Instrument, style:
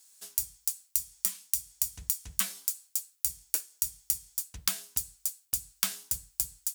drum kit, rock